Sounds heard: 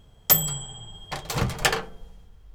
microwave oven, domestic sounds and home sounds